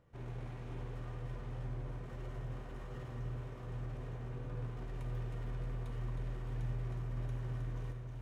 laundromat washers washing machines close wash4
laundromat, washers, close, wash, machines, washing